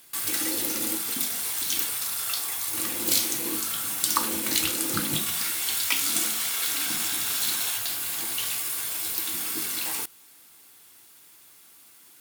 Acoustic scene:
restroom